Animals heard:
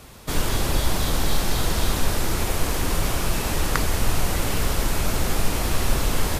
Ovenbird